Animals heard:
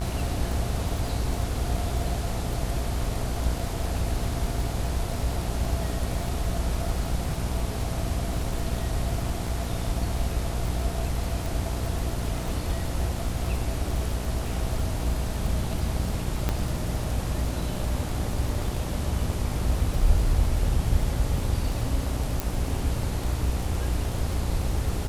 unidentified bird